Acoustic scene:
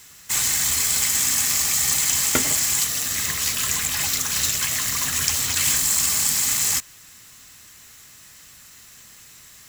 kitchen